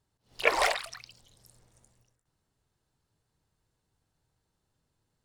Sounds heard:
water, splash and splatter, liquid